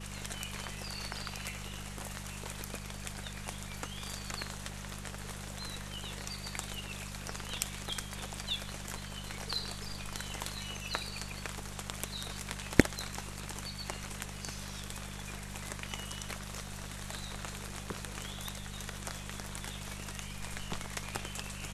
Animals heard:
Apapane, Hawaii Amakihi, Iiwi, Red-billed Leiothrix